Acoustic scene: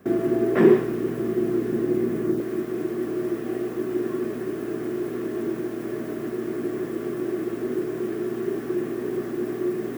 subway